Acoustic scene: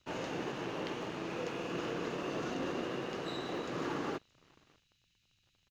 subway station